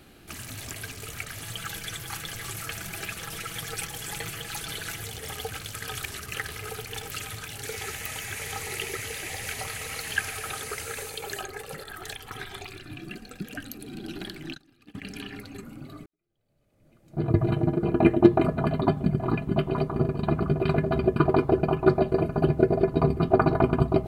Sink drain - Genzano
Audio recording of the discharge of a defective sink in an attic in the country. The gurgling sound is transformed into a slowing down of the chiming of water in the pipes, which seems almost no end...
Registrazione dello scarico difettoso di un lavandino in una soffitta del paese. Il gorgoglio si trasforma in un rallentando di rintocchi dell'acqua nelle tubature, che sembra quasi non finire...
water, drain